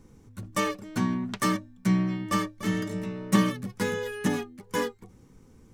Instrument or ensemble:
acoustic guitar